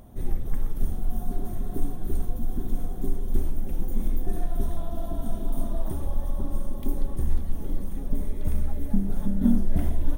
washington square holophone binaural
This is a field recording that me and a school-mate captured. We recorded sounds in Washington Square Park (New York) using a Holophone microphone. Hopefully you will find some useful material for games/films in here!
new-york, 3-dimension, nyu, field-recording, washington-square-park, holophone-microphone